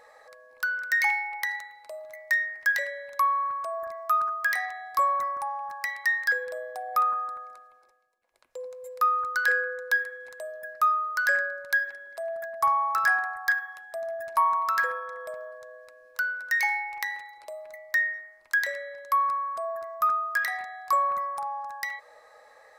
Clockwork Musicbox "Mackie Messer"
This is the sound of a small hand cranked music box, that I took the liberty to record...
"Drei-Groschen-Oper"
Melody:
"Mackie Messer"